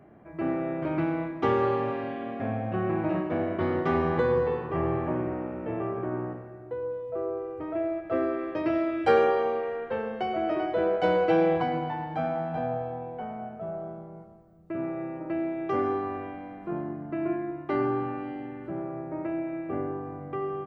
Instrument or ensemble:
solo piano